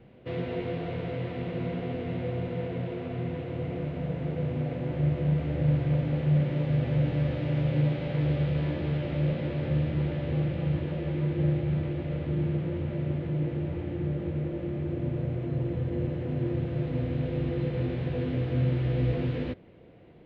Creepy Horror Ambient - Truth
Some synth action
ambiant, ambient, creepy, film, free, high, horror, movie, quality, scary, suspense